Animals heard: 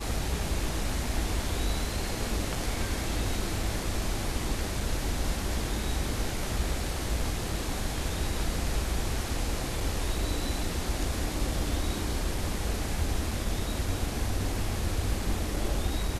Eastern Wood-Pewee, Wood Thrush